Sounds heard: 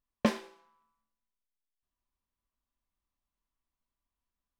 snare drum, drum, percussion, musical instrument, music